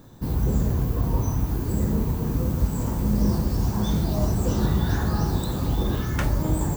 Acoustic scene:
residential area